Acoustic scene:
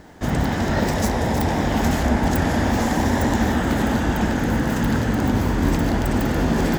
street